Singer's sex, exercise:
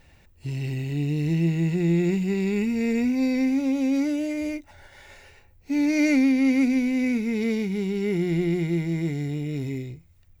male, scales